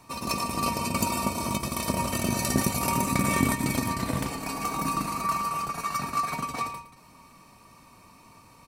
Just dragging a concrete block on the ground.
creepy, grave, soundeffect, stone